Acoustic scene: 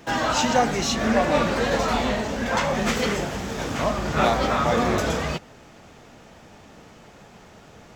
crowded indoor